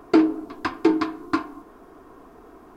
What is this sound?
Homemade Drumloop 011
dooty, mbop, sanfransisco-chupacabra, uhhhhhhh